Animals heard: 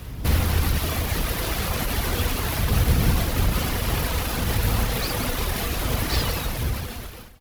Hawaii Amakihi